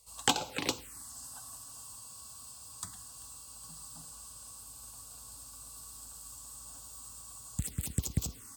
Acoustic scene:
kitchen